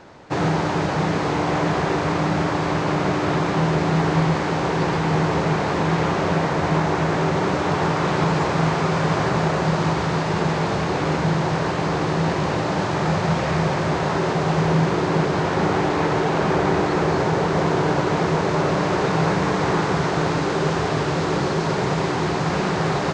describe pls
ambience hydroelectric power station Donau Greifenstein
Ambience recording near the Greifenstein hydroelectric power station at the Donau river, Niederösterreich, Austria.
Recorded with a Fostex FR2-LE recorder and a Rode NT4 stereo mic.
field-recording, river, station, fostex, facility, power, austria, ambient, sterreich, rode, hydroelectric, atmos, atmosphere, nt4, fr2-le, donau, ambience, plant